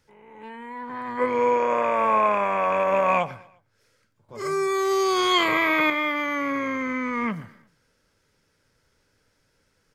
Man Grunt2
Grunt, man, Scream, voice